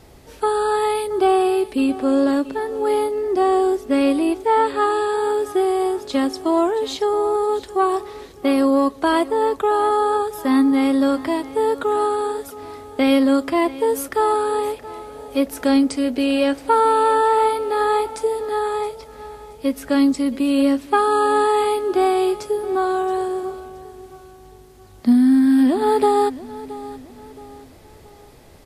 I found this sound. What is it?
rmr morphagene reels - fine day 01
fine day vocals for the make noise morphagene
make-noise, eurorack, morphagene, reels